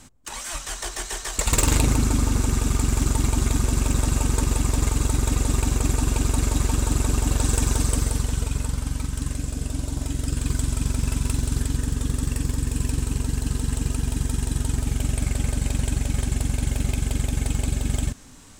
forklift running for a short time then shutting it off